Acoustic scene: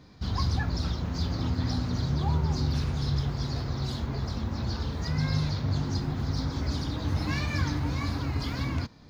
park